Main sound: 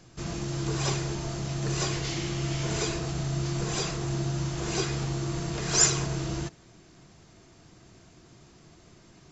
slide rail